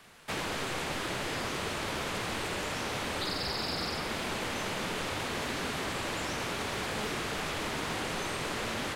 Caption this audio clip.
Bear James Park
Set up my Zoom H4n between a river and a stream on a Spring morning in June.